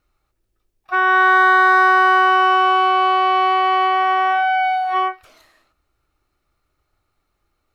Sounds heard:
wind instrument and woodwind instrument, musical instrument, music